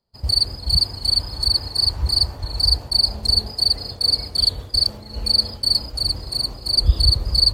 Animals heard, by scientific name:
Gryllus campestris